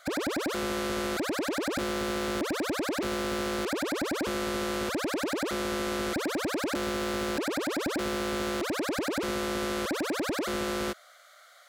Cartoon-like siren recreated on a Roland System100 vintage modular synth